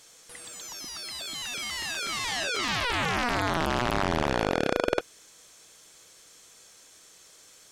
Some knobs turn and interact with sound, oscillators moan and crunch.